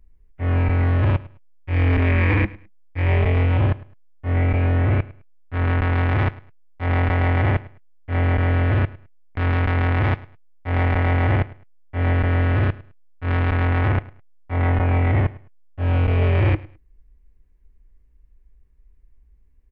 a lo fi alien beacon style drone / effect.